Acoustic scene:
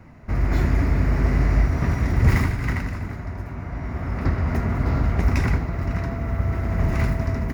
bus